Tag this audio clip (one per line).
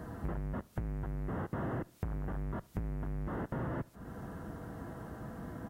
distortion
minimal
lo-fi
loop
noise
hard
beat
bass
drum